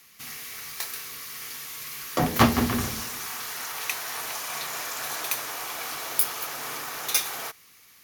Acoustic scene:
kitchen